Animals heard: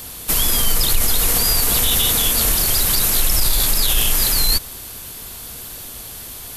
Eurasian Skylark, Hawaii Amakihi